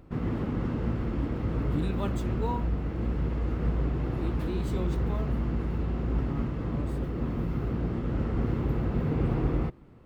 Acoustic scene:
subway